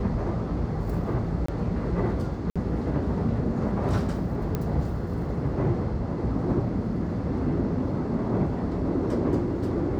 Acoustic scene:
subway